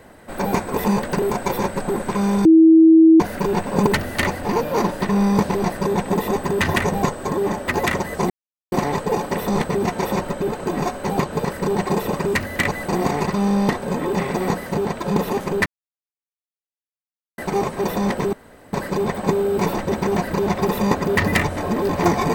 VINYL PLOTTER
electric, robot, abstract, sci-fi, 90